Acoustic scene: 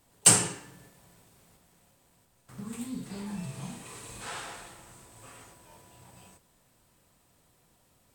elevator